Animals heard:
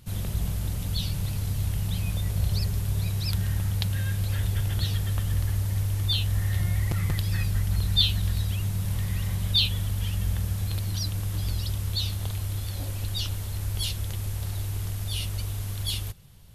Erckel's Francolin, Hawaii Amakihi